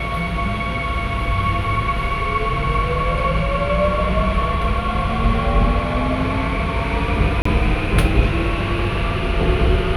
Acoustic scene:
subway